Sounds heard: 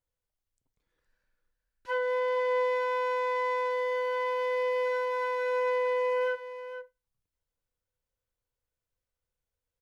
wind instrument and woodwind instrument, musical instrument, music